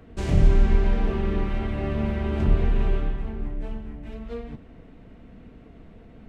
Day of defeat
violin, movie, sad, orchestra, interlude, film, outro, orchestral, viola, bassoon, cello, neo-classical, filmmusic, slow, strings, finale, classical, cinematic, melancholic